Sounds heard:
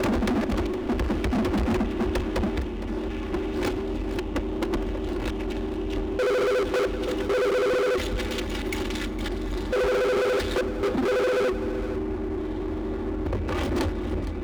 keyboard typing, keychain, phone ringing